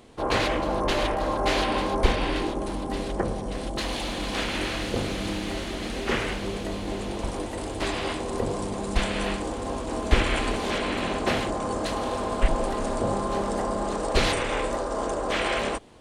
BZH Middle Dub Export
Rhythmic pattern created from sampled and processed extended trumpet techniques. Blowing, valve noise, tapping etc. materials from a larger work called "Break Zero Hue"
The high rain like sound is actually thousands of valve sounds transposed many octaves up.